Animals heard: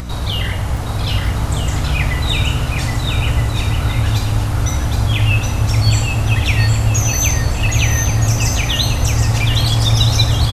Gray Catbird